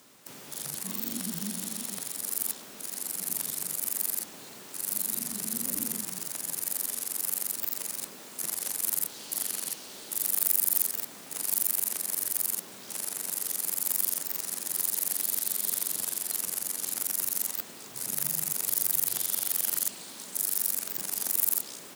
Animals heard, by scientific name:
Bicolorana bicolor